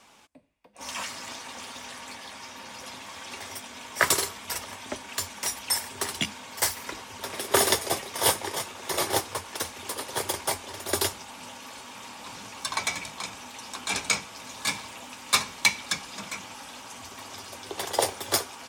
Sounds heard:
cutlery dishes, running water